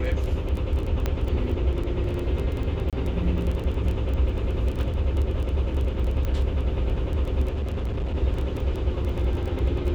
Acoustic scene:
bus